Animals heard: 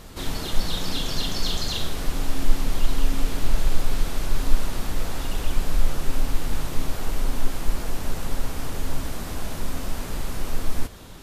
Ovenbird, Red-eyed Vireo, Winter Wren